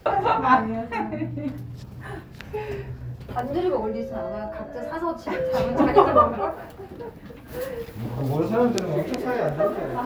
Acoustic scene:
elevator